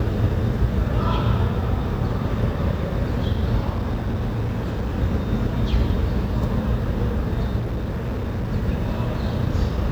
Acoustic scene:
residential area